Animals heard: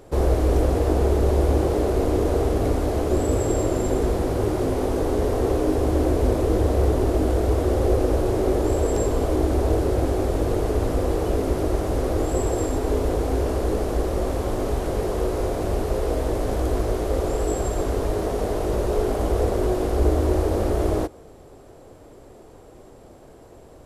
Cedar Waxwing